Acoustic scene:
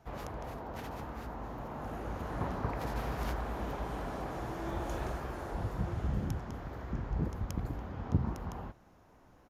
street